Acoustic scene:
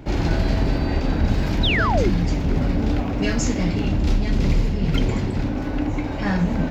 bus